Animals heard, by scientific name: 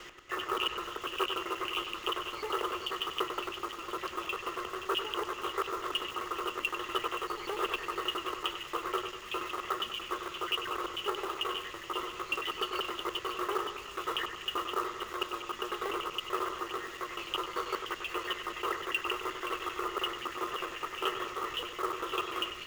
Boana faber, Dendropsophus minutus, Leptodactylus latrans, Sphaenorhynchus surdus